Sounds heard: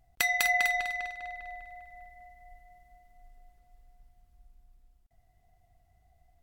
bell